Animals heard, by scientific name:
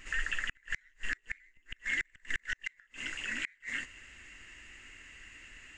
Boana bischoffi, Leptodactylus latrans, Sphaenorhynchus surdus